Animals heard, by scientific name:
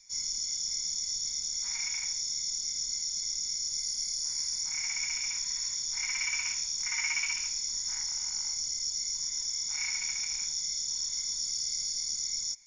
Boana albopunctata